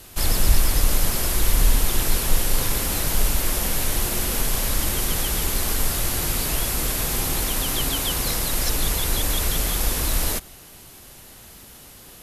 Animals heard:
Eurasian Skylark, Hawaii Amakihi